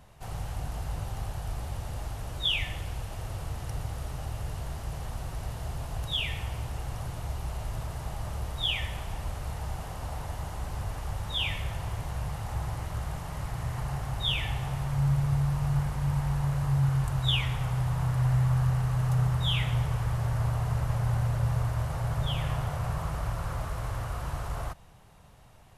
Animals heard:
Veery